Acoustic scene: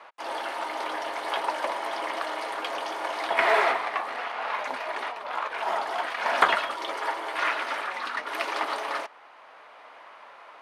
kitchen